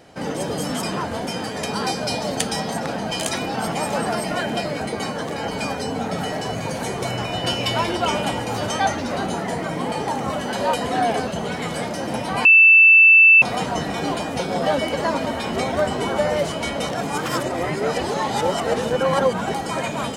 Niger, tori, kamelit / Niger, Tuareg market, people, camels, bells, buzz
Tuaregitori, ihmisiä, vilkasta sorinaa kauempana, kamelit mörisevät välillä lähelläkin, kellot kilisevät.
Paikka/Place: Niger/Kyapda
Aika/Date: 03.12.1989
People, Ihmiset, Finnish-Broadcasting-Company, Field-Rrecording, Animals, Yle, Africa, Afrikka